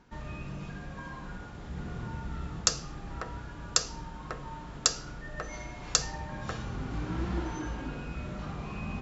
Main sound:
valve